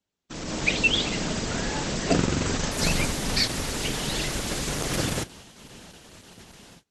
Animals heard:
Chinese Hwamei, Hawaii Amakihi, House Finch